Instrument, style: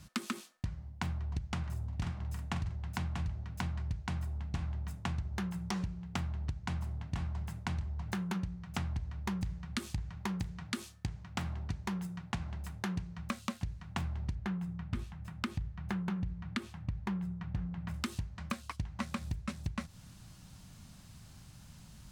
drum kit, jazz